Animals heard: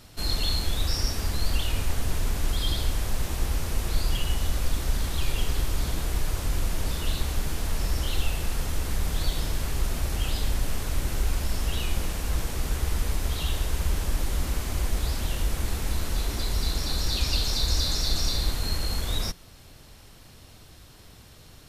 Black-throated Green Warbler, Ovenbird, Red-eyed Vireo